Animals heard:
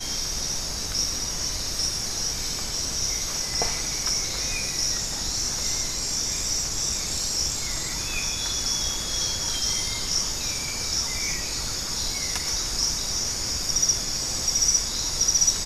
Amazonian Grosbeak, Black-faced Antthrush, Thrush-like Wren, White-necked Thrush